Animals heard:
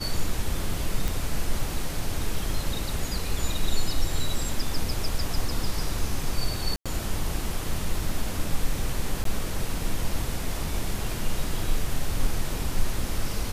Black-throated Green Warbler, Golden-crowned Kinglet, Swainson's Thrush, Winter Wren